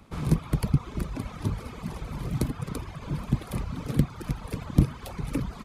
Evaporator tank in a chemical Plant
The liquid product hits against the inner walls of the evaporator tank. There are about 21,000 cubic meters per hour! Recorded with a H4n and wind filter
evaporator, h4n